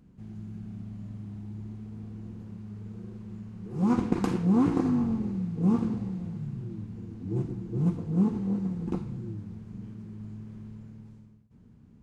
Supercar rev
Car idles, then revs for no other reason but to make a noise. Can't remember what type of car it was, but it was blue and little flames came out of the exhaust.
Tascam DR-22WL, internal mics, deadcat. 15Hz high pass filter.
banging, car, engine, exhaust, noise, popping, rev, revving, sound, supercar